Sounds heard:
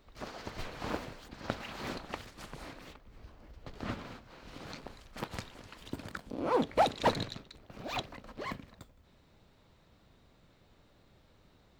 zipper (clothing), domestic sounds and home sounds